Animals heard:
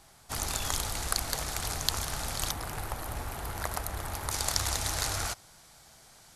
Blue Jay